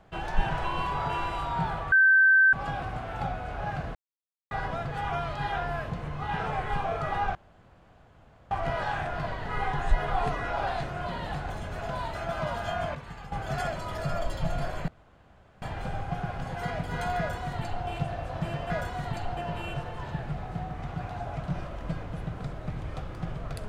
Celebration after Pittsburgh Penguins hockey game.